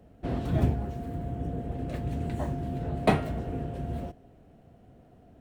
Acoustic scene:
subway